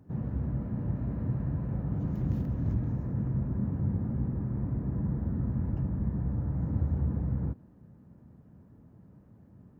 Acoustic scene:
car